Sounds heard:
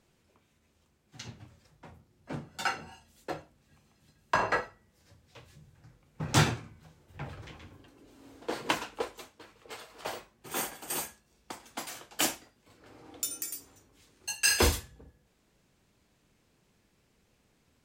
cutlery dishes, wardrobe drawer open close